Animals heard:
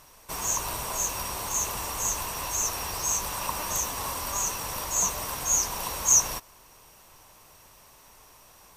White-eyed Slaty-Flycatcher